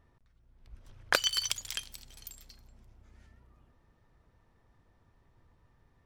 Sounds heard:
shatter, crushing, glass